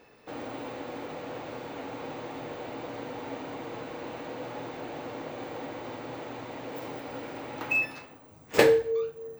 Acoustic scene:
kitchen